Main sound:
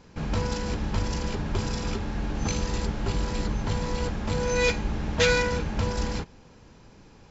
slide rail